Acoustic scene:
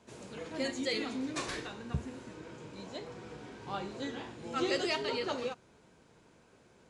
restaurant